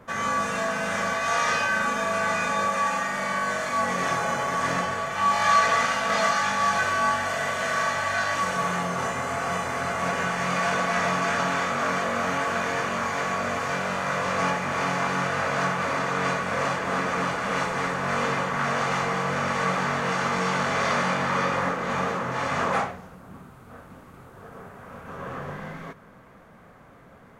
annoying-neighbors-on-saturday-afternoon
annoying neighbors on saturday afternoon
circular, germany, homeworker, neighbors